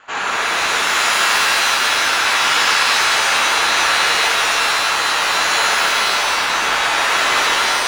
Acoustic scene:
street